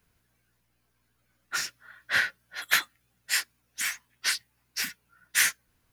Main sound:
sniff